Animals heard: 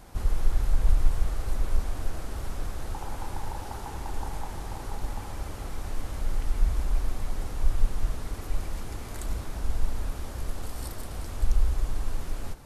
Yellow-bellied Sapsucker